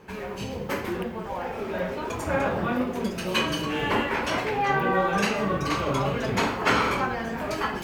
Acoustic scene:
crowded indoor